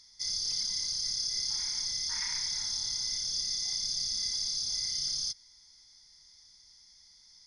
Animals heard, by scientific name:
Boana albopunctata